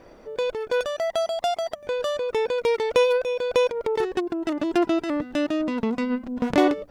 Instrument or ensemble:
acoustic guitar